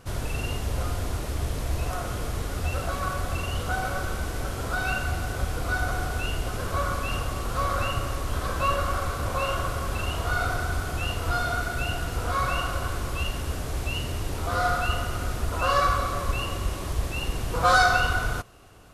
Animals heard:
Canada Goose